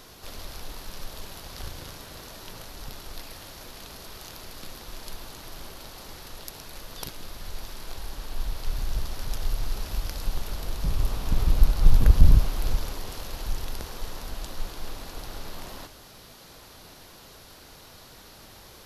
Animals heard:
Eurasian Skylark